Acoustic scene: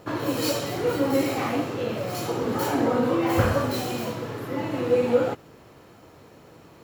crowded indoor